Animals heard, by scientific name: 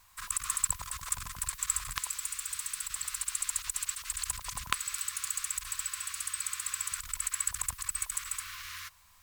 Decticus albifrons